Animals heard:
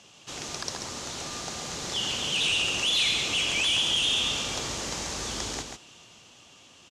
Red-eyed Vireo, Scarlet Tanager